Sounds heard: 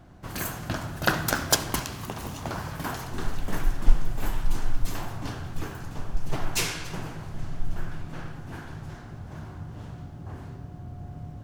run